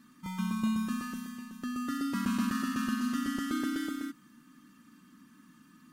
Ambient sound and such and such .....: D Dull and dark notes of synthesizer.